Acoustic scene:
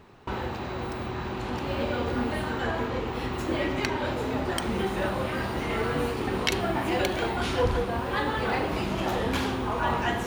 restaurant